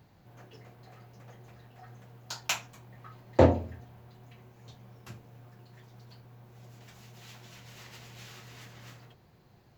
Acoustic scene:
restroom